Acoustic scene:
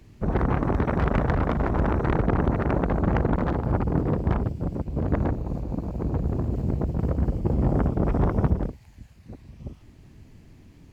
park